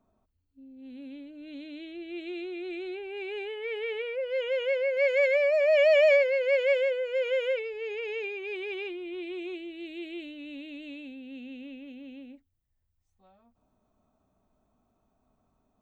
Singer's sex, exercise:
female, scales